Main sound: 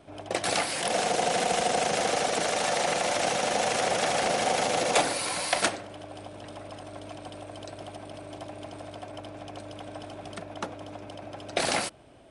sewing machine